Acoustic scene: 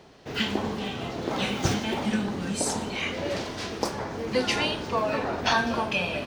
subway station